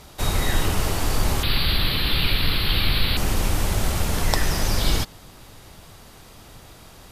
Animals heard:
Ovenbird, White-throated Sparrow